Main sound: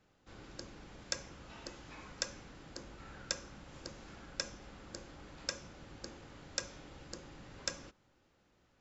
valve